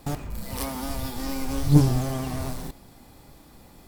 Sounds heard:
insect, wild animals, animal